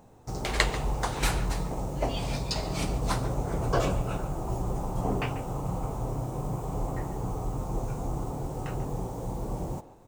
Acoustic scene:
elevator